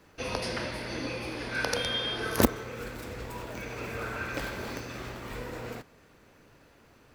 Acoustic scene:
subway station